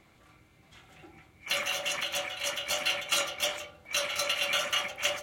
Radiator - Filling up with water, steam noise begin
Radiator filling up with water, hollow metallic liquid sound, radiator beginning to blow steam, clanging noise. Miscellaneous clicks and pops.